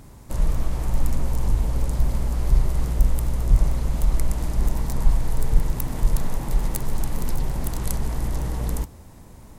Raw recording of sounds of tadpoles making bubbles recorded with Olympus DS-40 with Sony ECMDS70P.